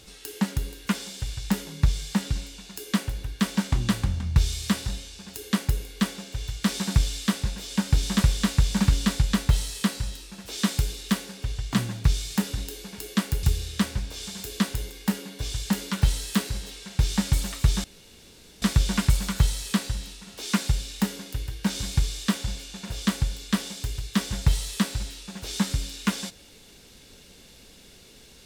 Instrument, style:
drum kit, afrobeat